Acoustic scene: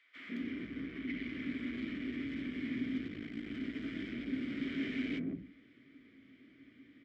residential area